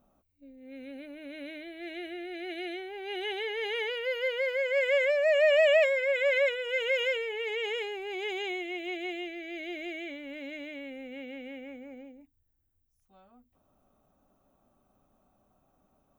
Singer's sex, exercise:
female, scales